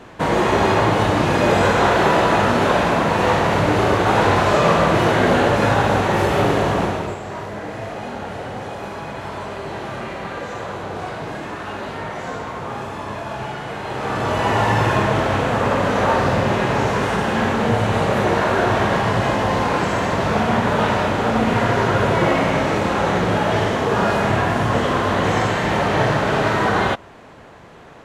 Recorded with an indirect view of a busy hub of pubs and clubs playing all arabic music. The soundscape is that of distant Music, People and General ambience at night.
Location Beirut-lebanon Hamra indoor hall.
Used stereo shoeps into a 788 Sound devices recorder.